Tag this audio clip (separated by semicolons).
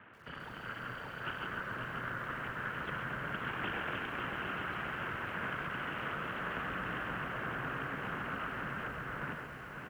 autumn; gravel; late-summer; field-recording; motorbike; kashiwa; outside; traffic; ambience; cicadas; town; atmosphere; cars; countryside; birds; steps; ambiance; fall; nature; bugs; japan; outdoors; city; rural; motorcycle; walking; crickets; footsteps